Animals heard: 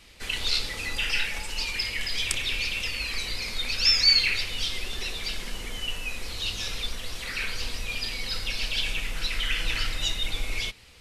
Apapane, Hawaii Amakihi, Iiwi, Japanese Bush Warbler, Omao, Warbling White-eye